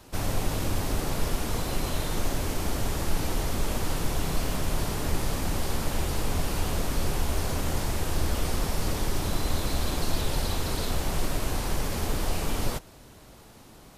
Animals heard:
Black-throated Green Warbler, Ovenbird